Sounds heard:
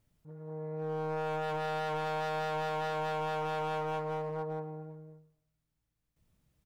brass instrument, musical instrument, music